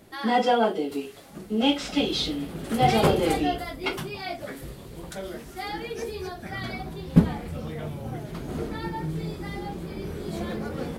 Used H2N to record Tbilisi metro from Didube station to Nadzaladebi station.